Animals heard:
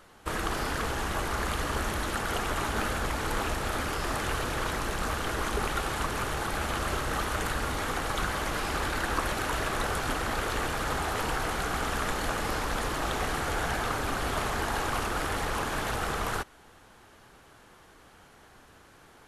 American Woodcock